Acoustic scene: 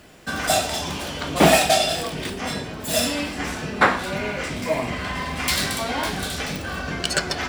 restaurant